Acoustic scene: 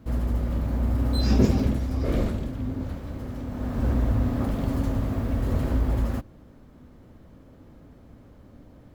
bus